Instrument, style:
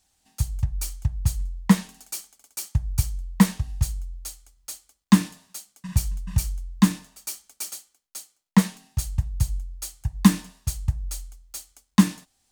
drum kit, hiphop